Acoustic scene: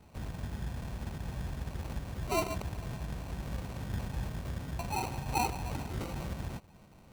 park